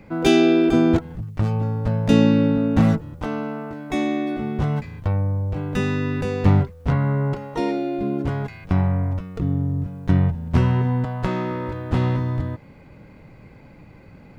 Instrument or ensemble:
acoustic guitar